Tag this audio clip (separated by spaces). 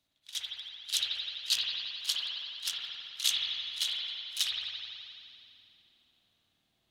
viento Cascos mar